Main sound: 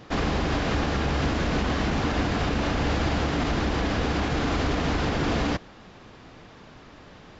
fan